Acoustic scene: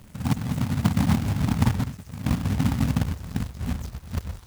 park